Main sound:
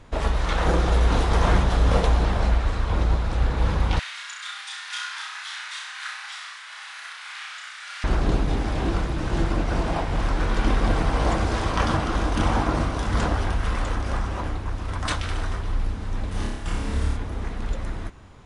car